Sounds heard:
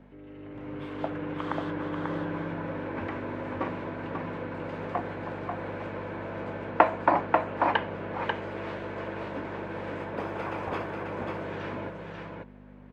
cutlery dishes, microwave, wardrobe drawer open close